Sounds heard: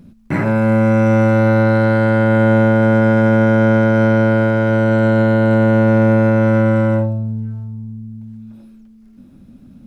bowed string instrument, musical instrument, music